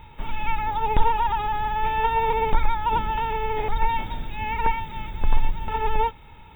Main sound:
mosquito